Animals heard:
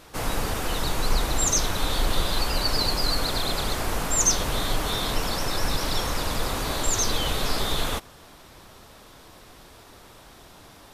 Green-tailed Towhee, MacGillivray's Warbler, Mountain Chickadee, Yellow-rumped Warbler